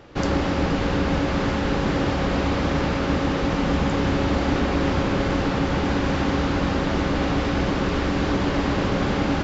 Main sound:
pump